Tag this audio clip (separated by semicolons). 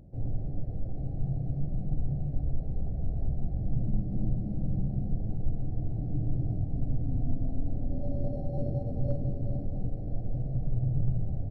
soundscape; space; Mothership; atmosphere; atmos; ambience; ship; sci-fi; aliens